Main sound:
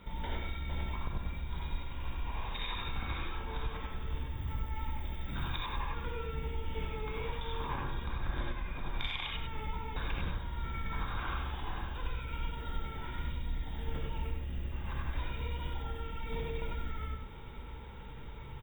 mosquito